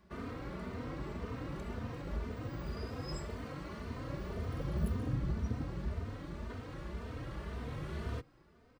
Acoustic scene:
street